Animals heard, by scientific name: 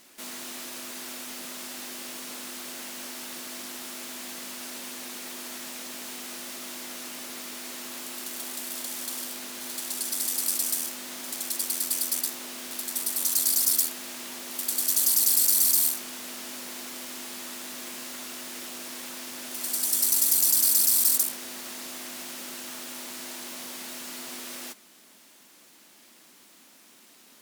Chorthippus biguttulus